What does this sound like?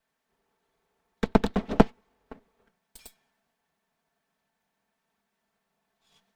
cartoon running
i was looking for a cartoon novelty running effect and i just couldn't find one so i made one myself.
cartoon, free, running, royalty, cartoon-running